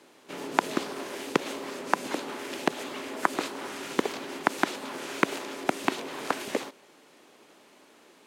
chuze dvou dam po peronu vlakoveho nadrazi
two ladies walking along the platform train station
foots, footsteps, ladies, train-station, walk